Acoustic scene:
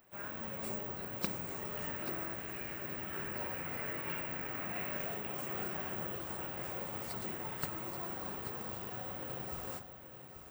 crowded indoor